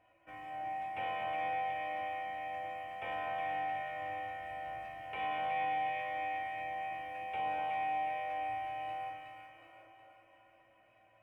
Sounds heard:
clock, mechanisms